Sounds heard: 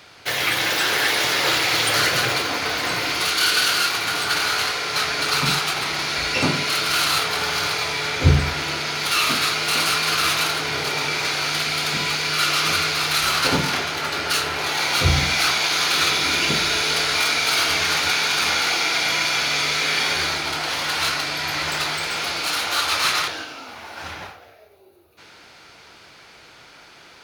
door open close, toilet flushing, vacuum cleaner